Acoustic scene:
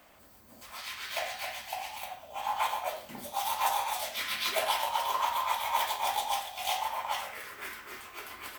restroom